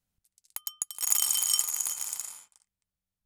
marbles - 15cm ceramic bowl - drop - handful of ~13mm marbles 01
Dropping a handful of approximately 13mm diameter glass marbles into a 15cm diameter ceramic bowl.
glass-marble, bowl, ceramic-bowl, glass, marble, dish, marbles, drop, ceramic, dropped, dropping